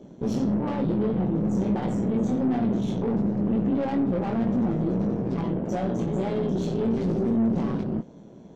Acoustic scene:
bus